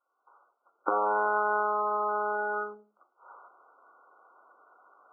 Part of the Good-sounds dataset of monophonic instrumental sounds.
instrument::sax_baritone
note::G#
octave::2
midi note::32
good-sounds-id::5259